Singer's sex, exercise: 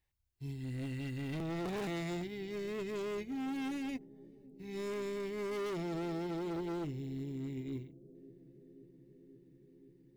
male, arpeggios